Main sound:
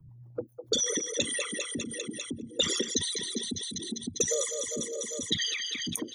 cough